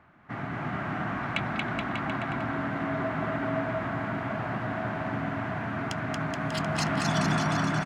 A marching band playing recorded about a block away. Recorded on a MacBook.
Band, MacBook, Marching